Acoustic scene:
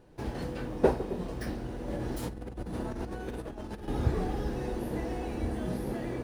cafe